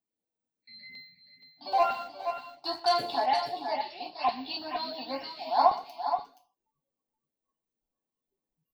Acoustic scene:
kitchen